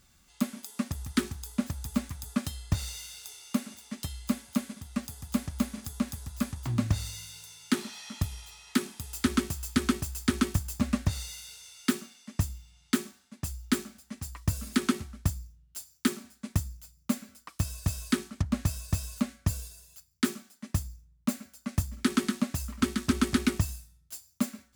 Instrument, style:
drum kit, funk